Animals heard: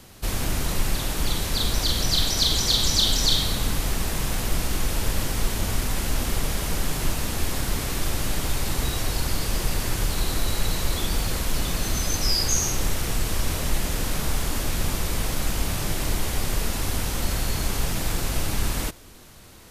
Black-throated Green Warbler, Ovenbird, Winter Wren